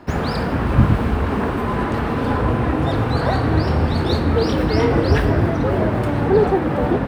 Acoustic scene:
residential area